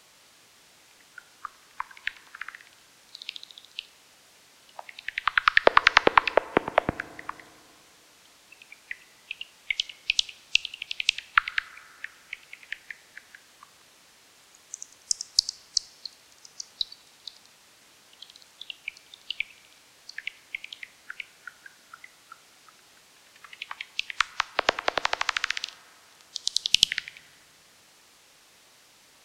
Bats in East Finchley